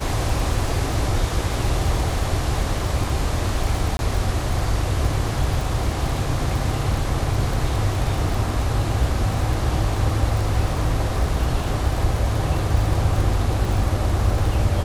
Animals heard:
unidentified bird